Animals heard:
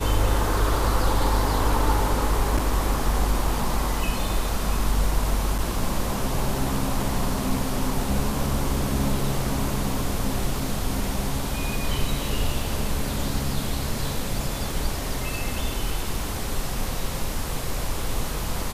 Common Yellowthroat, Hermit Thrush